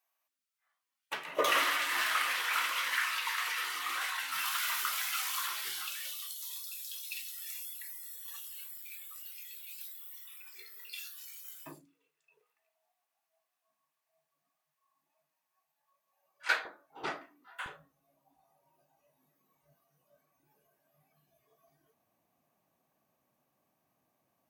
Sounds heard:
door open close, running water, toilet flushing